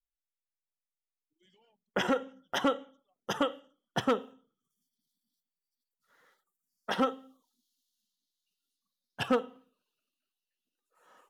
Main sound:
cough